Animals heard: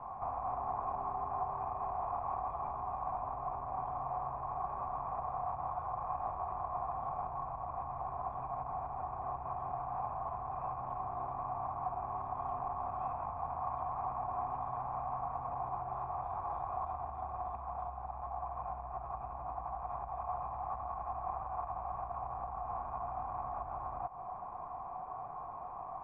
Ovenbird, unidentified bird